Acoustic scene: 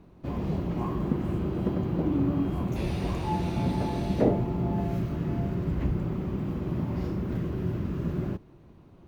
subway